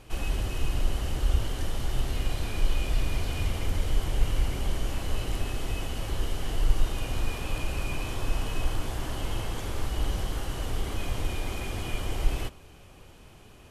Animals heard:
Tufted Titmouse